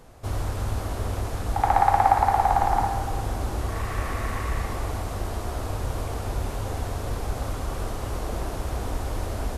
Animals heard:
unidentified bird